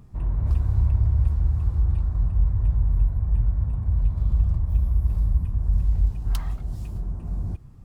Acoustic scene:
car